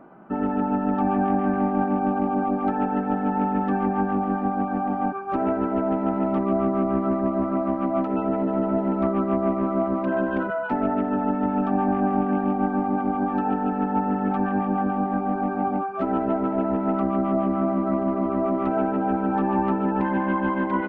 Lofi organ loop Gmaj 90 BPM
90, chill, loops, melody, music, pack, sample